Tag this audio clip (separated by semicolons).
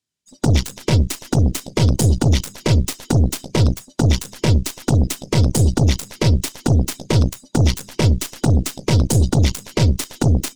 90s; Amen; Bass; Break; Breakbeat; Breaks; Dance; Drum; Drums; Early; House; Jungle; loop; n; Old; Rave; School; Techno